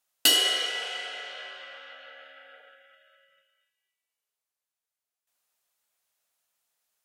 Skiba22Bell
A custom-made ride cymbal created by master cymbal smith Mike Skiba. This one measures 22 inches. Recorded with stereo PZM mics. The bow and wash samples are meant to be layered together to create different velocity strikes.